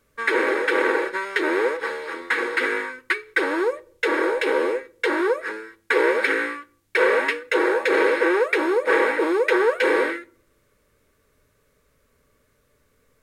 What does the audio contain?
broken toy
a recording using the edirol r-09 of my little boy's musical toy running on very low batteries! some great noises...
toy, broken, childs